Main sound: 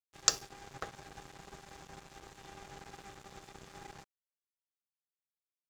valve